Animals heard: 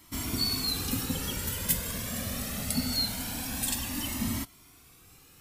Red-backed Scrub-Robin